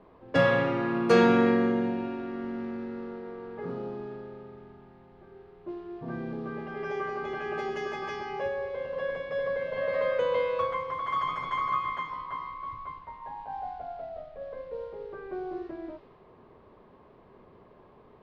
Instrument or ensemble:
solo piano